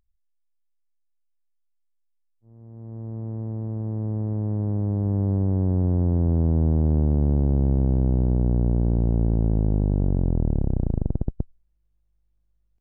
Moog Theremin Sweep 2
Moog Theremin recorded sweep.
Effect, Riser, Sweep